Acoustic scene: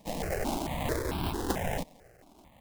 kitchen